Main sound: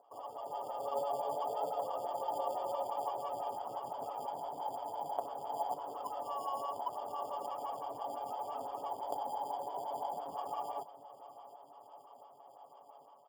mosquito